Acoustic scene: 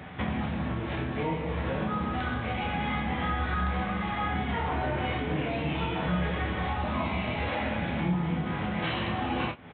cafe